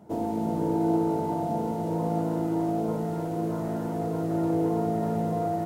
Jeff 02 100 Normalized
This is the second iteration which started with jeffcarter's sound recorded to tape at different volumes, and did it again.
Because I am trying to maximize the effects of tape, I took the previous sound I recorded at the highest volume:
This sound was recorded from the computer to cassette with the computer sound output volume at 100% of full volume.
(I discarded the sound at 25% volume as the hiss was building up too much)
This is actually quite a nice one. I believe there is a fair amount of cable noise in there too (the cables to and from the computer and stereo were running close to the laptop powersource).
Also, there is a 'blweeep' sound when the tape started playing. This is actually difficult to get on modern cassette players, because the amp often does not engage until 2 seconds or so after the tape starts playing. So the moment when the cassette starts playing and the tape is tensioned (producing the 'blweep' sound) is missed...
Listen for these at the start of the sample.
cassette, collab-2, saturation, Sony, tape, volume